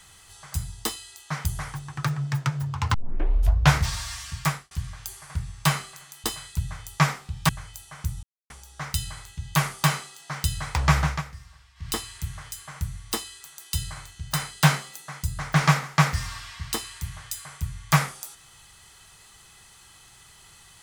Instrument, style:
drum kit, funk